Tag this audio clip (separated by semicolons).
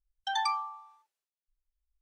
Long; Notification; Alert; Bell; Yamaha; Low; Muffled; Percussive; Off; High; Minimal; Synthethizer; Vintage; Synth; Sound; Digital; Design; Keyboard; Short; Error; On; Reward; PSR36